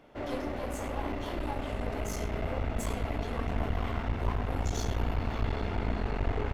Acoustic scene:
subway